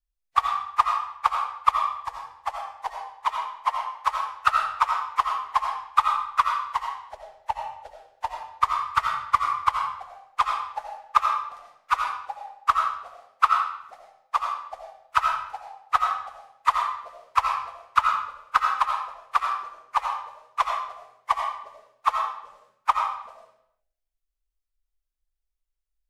Quick Whoosh 2
Ready for round 2? Be sure to give faster impacts with your bare fists!
(Recorded with Zoom H1, Mixed in Cakewalk by Bandlab)
Whoosh, Fast, Martial-Arts, Battle, Disappear, Speed, Quick, Magic, Combat, Flying-Fists